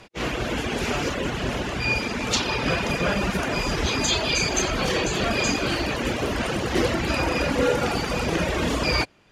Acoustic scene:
subway station